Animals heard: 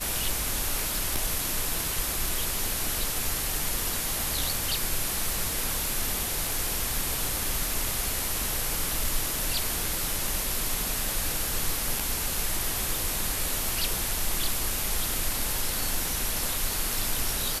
Eurasian Skylark, House Finch